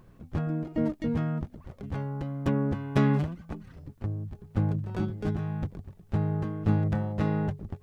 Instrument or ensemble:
acoustic guitar